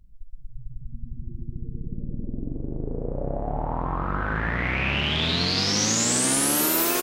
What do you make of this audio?
Riser Pitched 07
Riser made with Massive in Reaper. Eight bars long.
percussion, techno